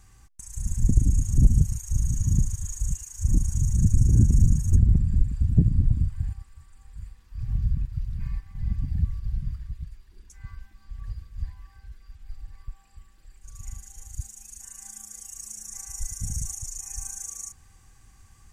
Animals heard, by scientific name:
Tettigonia cantans